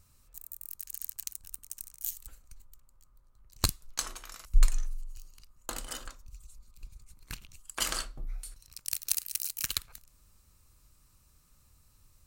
Rubbing and breaking apart legos.
crunching, legos, plastic